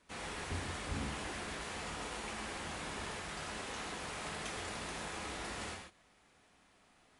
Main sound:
thunder